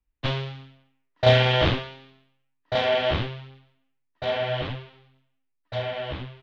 Good day. This atmosphere, texture sound make by Synth1. Hope - you enjoy/helpful